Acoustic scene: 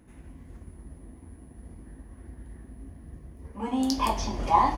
elevator